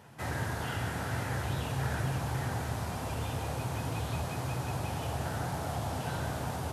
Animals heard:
American Crow